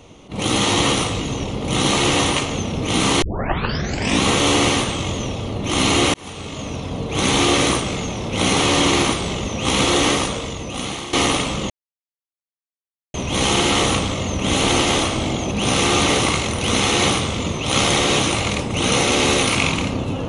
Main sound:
speech